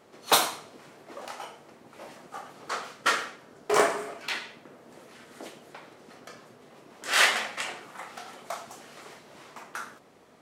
FX - manipular objetos de cocina
kitchen, food